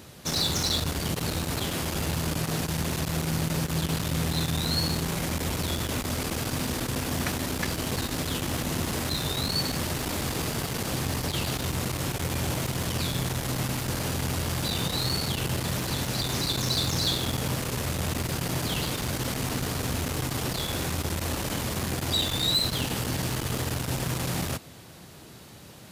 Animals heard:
Blue-headed Vireo, Dark-eyed Junco, Eastern Wood pewee, Ovenbird